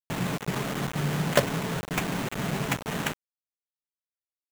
Car indicator
Indicator, traffic, car